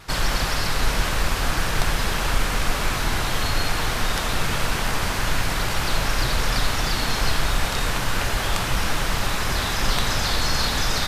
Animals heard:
Black-capped Chickadee, Ovenbird